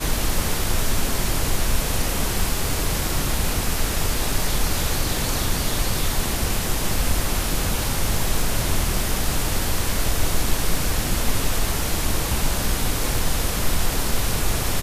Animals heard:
Ovenbird